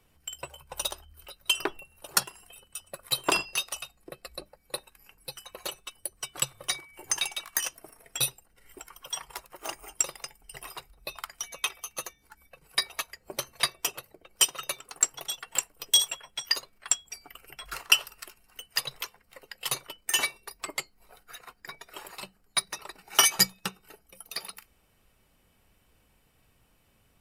glass rattle
This sound was recorded as foley to replace sound of taking christmas decorations from box. There is bunch of glasses (and wineglass) in a carton which were shuffled gentle.
Recorded with NADY TCM-1050 mic plugged in Mbox Mini